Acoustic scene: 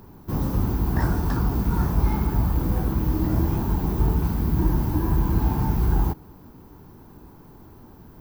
residential area